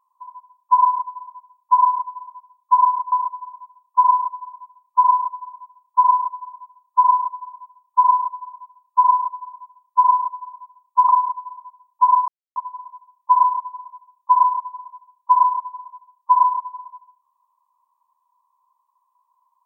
Radar, Something Detected, 20 Sec
Radar, Something Detected...
If you enjoyed the sound, please STAR, COMMENT, SPREAD THE WORD!🗣 It really helps!
sonar, sea, detected, navigation, presence, signal, activity, technology, military, scanning, radiolocation, underwater, surveillance, war, radar